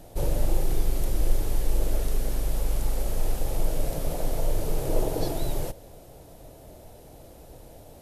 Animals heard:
Hawaii Amakihi